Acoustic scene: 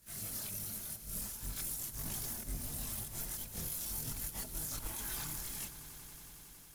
kitchen